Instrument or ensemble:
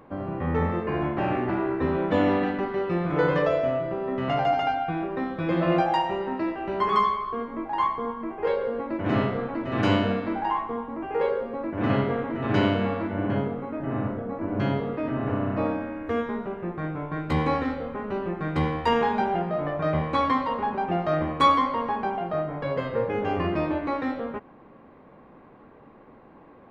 solo piano